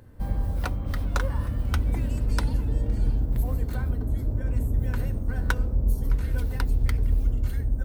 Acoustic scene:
car